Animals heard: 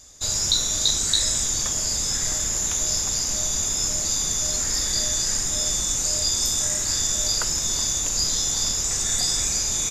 Ferruginous Pygmy-Owl, Tawny-bellied Screech-Owl, unidentified bird